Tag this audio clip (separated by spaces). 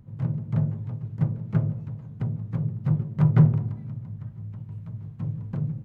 Japan traditional field-recording Taiko France atmosphere drummers drums ambience music-festival Japanese Paris street fete-de-la-musique soundscape